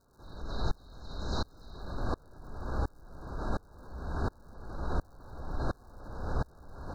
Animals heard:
Ovenbird, Red-breasted Nuthatch